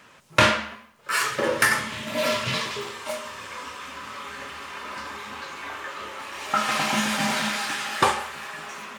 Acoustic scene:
restroom